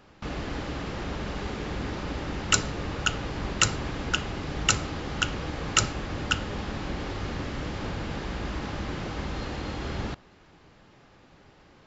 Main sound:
valve